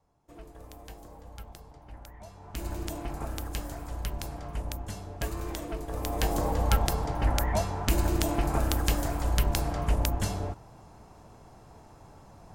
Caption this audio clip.
090 Procrustes rhythm 2 Am
Multi-layered rhythm loop at 90 bpm
atmospheric, percussion, processed, shuffling